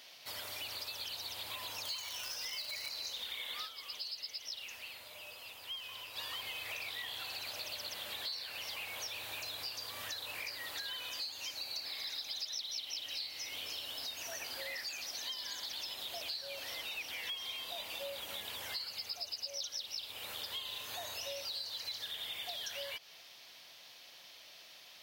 Field Marbaek
The area of Marbaek is situated s.th. like 10 miles north of Esbjerg on the westcoast of Denmark. There is a brilliant beach there, forests, heathland and some fields. On the later I did this recording, using 2 Sennheiser MKH40 microphones into an Oade FR2-le recorder early one morning in May 2010.
field-recording, denmark, spring, field